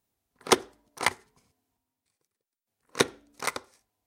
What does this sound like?
Using a stamper.
mail, seal, stamp